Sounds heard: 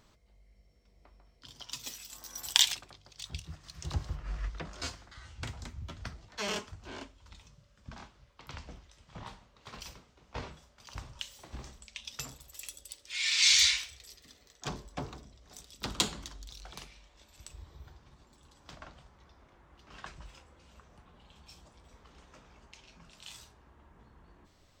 door open close, footsteps, keychain